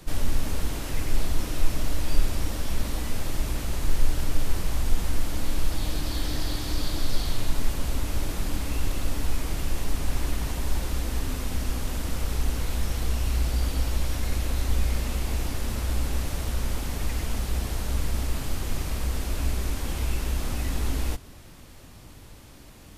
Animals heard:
Ovenbird